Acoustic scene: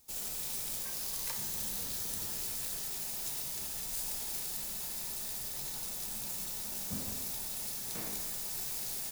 restaurant